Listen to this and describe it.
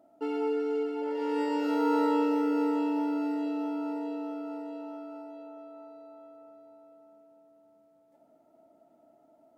Violin After Effects
All I did is that I recorded and played a little riff on my violin with my iPad, and then add some reverb, and delay effects in Audacity. (Very Eerie-like, But Pretty)
This kind of reverb used in the beginning and end of the riff is a Cathedral Room-like sound, and a few seconds of delay.
I used mostly Double-stops during the riff.
Enjoy.
riff, Echo, Strings, Eerie, Loop, Recording, Horror, Delay, Violin-riff, Effect, Reverb, String-Instrument, Violin